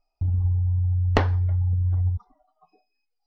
Foley- Face Punch #2
This a sound effect I made that I find actually quite well, considering I just started foley.
Hit, Punch, Face, Hard